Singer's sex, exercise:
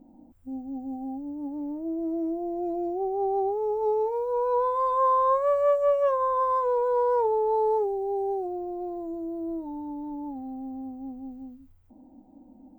male, scales